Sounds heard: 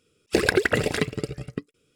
gurgling, water